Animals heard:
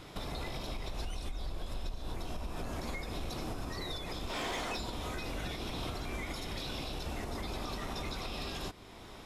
Common Grackle, Red-winged Blackbird